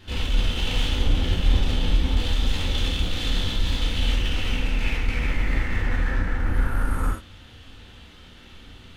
Noisemetro (Long)
The sample are mixed and processed. The fade-in/stopping done by filters & the noises, the full sample done by glitching, granulize & adding more sounds: Doorclosing, drive starting, -stopping & dooropening/drive ending.
avenue, glitchy, harsh-noise, long, longer, metro, metroline, noise, noisemetro, subway, syntheish, under-avenue, underground